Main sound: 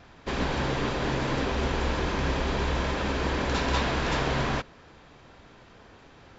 fan